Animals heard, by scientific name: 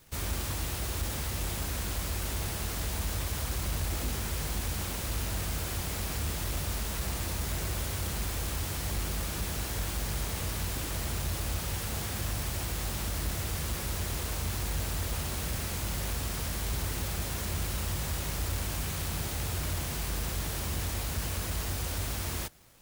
Omocestus viridulus